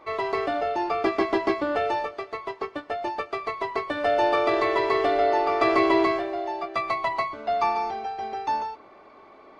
Composed by myself with noteflight